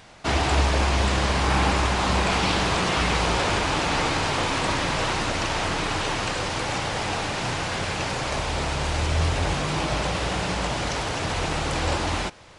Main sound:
rain